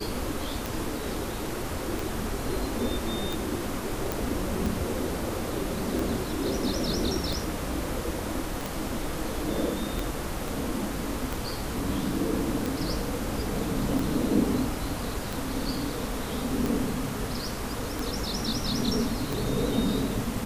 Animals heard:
Dusky Flycatcher, MacGillivray's Warbler, Mountain Chickadee